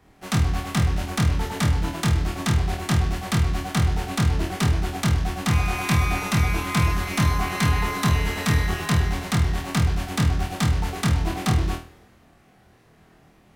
Trance Train
loop, 140bpm, dance, techno, trance